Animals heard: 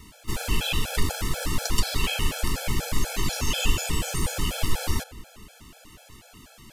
Blackburnian Warbler, Red-eyed Vireo